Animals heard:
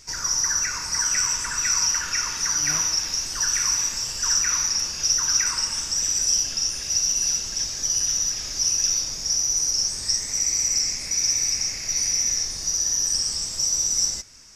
Black-faced Antthrush, Buff-breasted Wren, Long-billed Woodcreeper, Plumbeous Antbird, Thrush-like Wren